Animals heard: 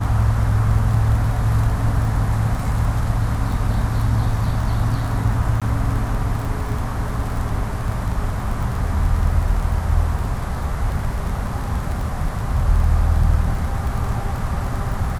Ovenbird